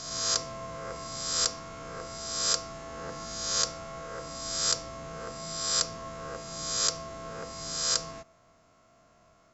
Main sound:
valve